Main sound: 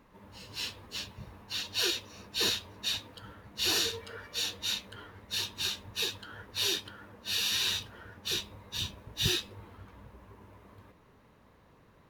sniff